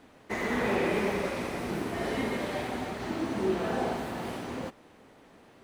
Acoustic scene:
subway station